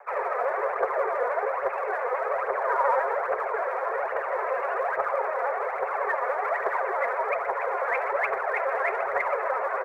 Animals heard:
Canada Goose, Northern Cardinal